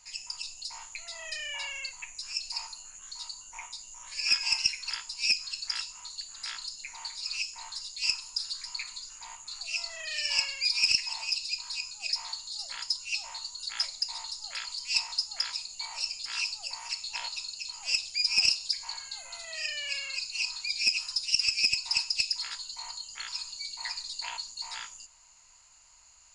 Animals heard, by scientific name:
Dendropsophus minutus, Dendropsophus nanus, Leptodactylus elenae, Physalaemus albonotatus, Physalaemus cuvieri, Pithecopus azureus, Scinax fuscovarius